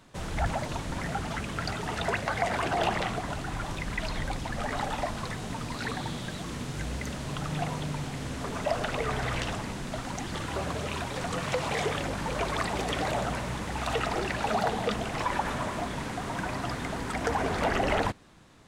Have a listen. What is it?
Boat stage recorded on the bank of the river Regnitz, in the city of Bamberg/Germany, July 2010